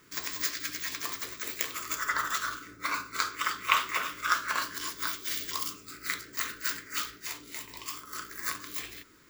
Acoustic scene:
restroom